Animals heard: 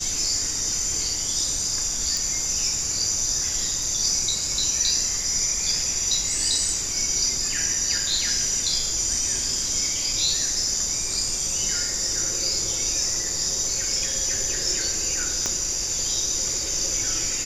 Buff-breasted Wren, Buff-throated Saltator, Plumbeous Antbird, Solitary Black Cacique